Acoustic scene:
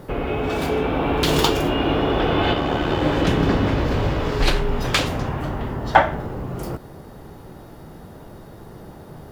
kitchen